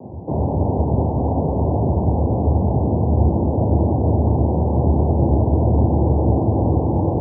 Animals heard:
Black-throated Green Warbler